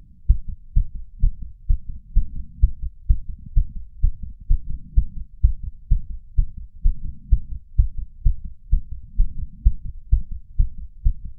Real heartbeat sound fastest
Audio recording of the racing heart of a 31 year old male, pounding away after exercise. Starts around 150 beats per minute, ends up around 130 bpm. Breath sounds are also heard.
Recorded with a GigaWare lapel mic and a small ceramic bowl. Recorded on December 29, 2018.